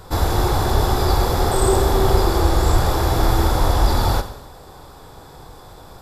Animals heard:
American Goldfinch, Cedar Waxwing